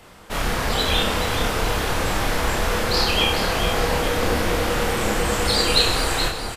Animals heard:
Blackburnian Warbler, Red-eyed Vireo